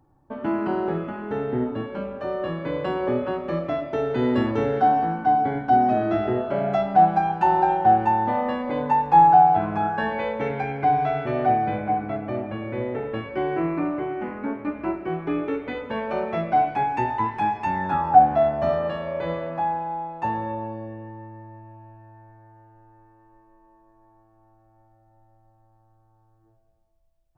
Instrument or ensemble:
solo piano